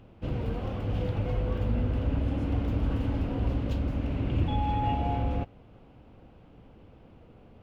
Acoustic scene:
bus